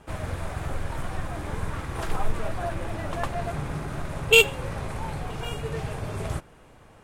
traffic medium Haiti horn honks
traffic, Haiti, medium, horn, honks